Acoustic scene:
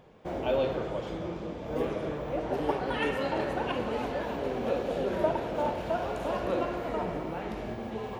crowded indoor